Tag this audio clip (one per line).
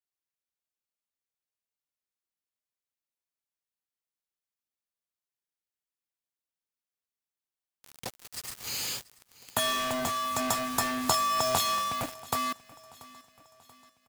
bowl
buddhist
hum
mongolian
monk
overtone
religious
resonance
resonate
sing
singing
tantra
tibetan
tone
undertone
yoga